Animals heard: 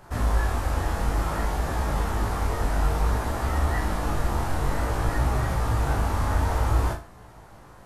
Canada Goose